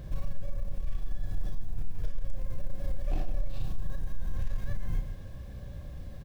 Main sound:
mosquito